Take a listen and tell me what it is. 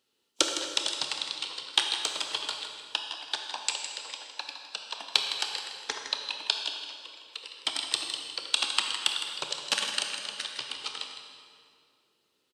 keyboard/Teclado typing/teclear 01 foley
Foley form a old keyboard with a NW-700